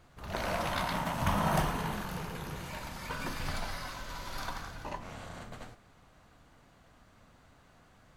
Seamstress' Straight Knife Machine
Recorded at Suzana's lovely studio, her machines and miscellaneous sounds from her workspace.
Knife, Machinewav, Seamstress, Straight